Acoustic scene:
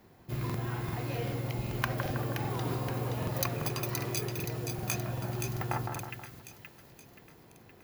restaurant